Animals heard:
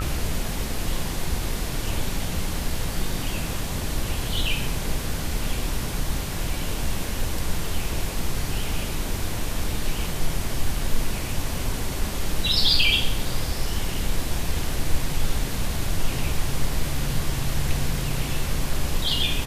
Black-throated Blue Warbler, Red-eyed Vireo